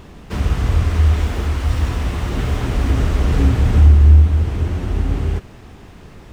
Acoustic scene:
bus